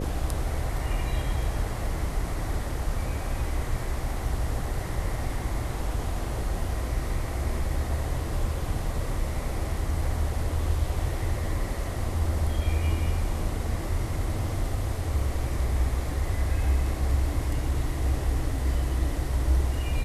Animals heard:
Wood Thrush